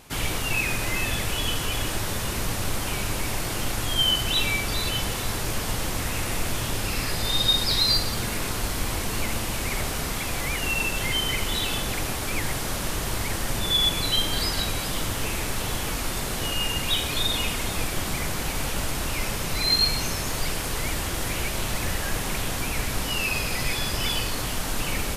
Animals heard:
Black-headed Grosbeak, Hermit Thrush, Orange-crowned Warbler